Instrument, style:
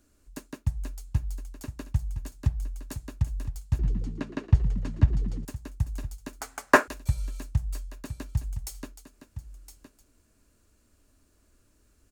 drum kit, afrobeat